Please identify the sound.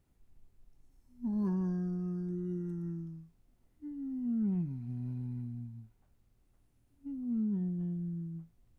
This is a sound of a person trying to replicate a whale. This was recorded in a room with concrete walls. This was recorded in a tascam dr-40. This was edited on Reaper media.